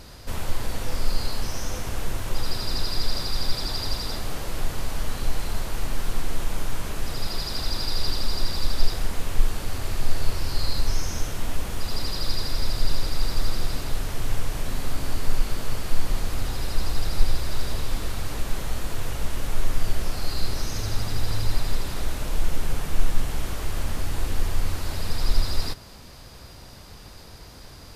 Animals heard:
Black-throated Blue Warbler, Dark-eyed Junco